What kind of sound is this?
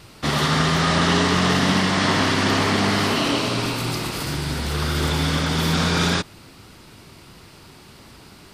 virginia exit41chevron
Exit 41 Chevron in Virginia recorded with DS-40 and edited in Wavosaur.
virginia, field-recording